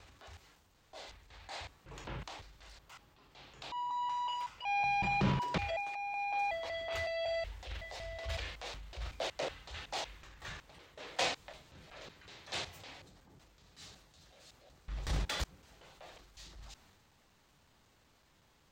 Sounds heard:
bell ringing, footsteps, wardrobe drawer open close